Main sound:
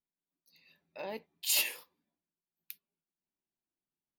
sneeze